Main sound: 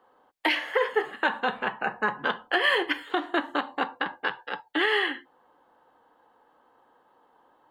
laughter